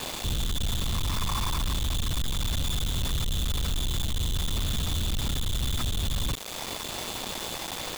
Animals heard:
Black-throated Green Warbler, Hairy Woodpecker